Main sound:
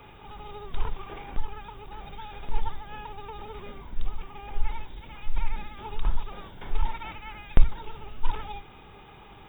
mosquito